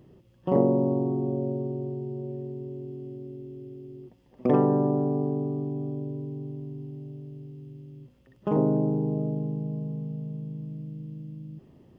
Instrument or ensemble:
electric guitar